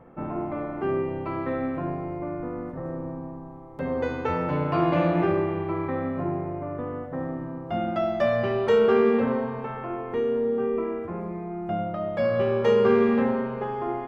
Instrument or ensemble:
solo piano